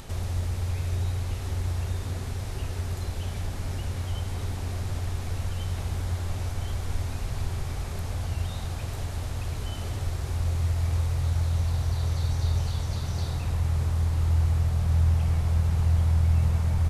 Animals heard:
Gray Catbird, Ovenbird, unidentified bird